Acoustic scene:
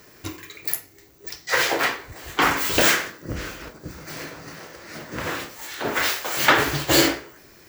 restroom